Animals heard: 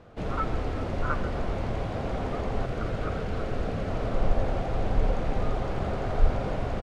Canada Goose